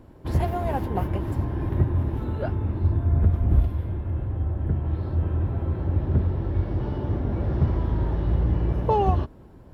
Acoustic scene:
car